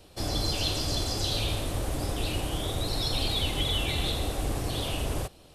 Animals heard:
Ovenbird, Red-eyed Vireo, Veery